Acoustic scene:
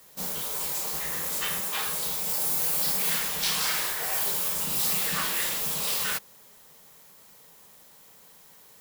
restroom